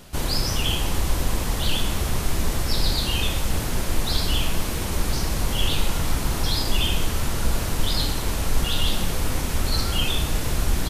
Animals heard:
Red-eyed Vireo